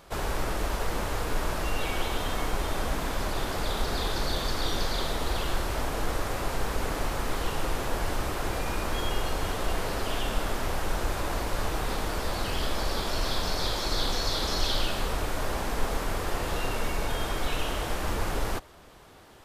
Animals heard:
Hermit Thrush, Ovenbird, Red-eyed Vireo